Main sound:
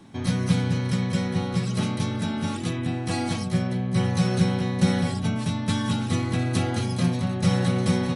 guitar